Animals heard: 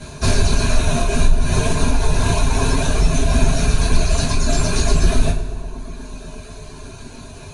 Blackburnian Warbler, Nashville Warbler, Pine Warbler